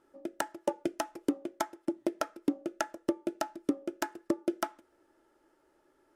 a loop of bongoes playing a cumbia beat at 99 bpm. Some leakage. Unprocessed. Mono file. Recorded in a large living room at 16 bits with AKG C214.